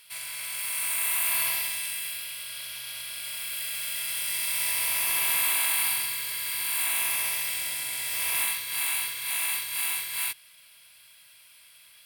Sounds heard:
domestic sounds and home sounds